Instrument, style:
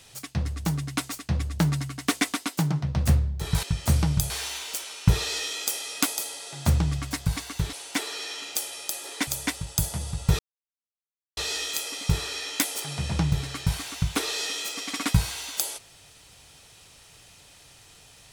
drum kit, jazz